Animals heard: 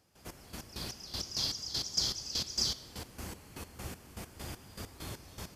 Black-capped Chickadee, Black-throated Green Warbler, Ovenbird